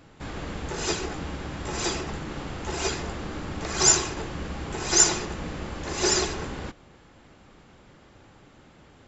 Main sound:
slide rail